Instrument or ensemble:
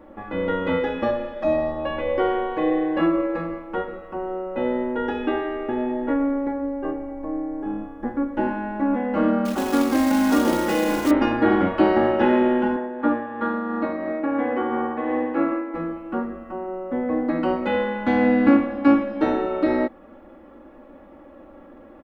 solo piano